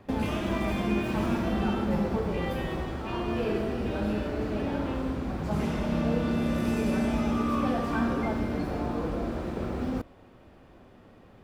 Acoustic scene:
cafe